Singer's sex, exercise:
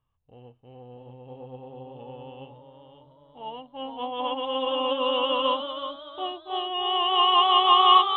male, long tones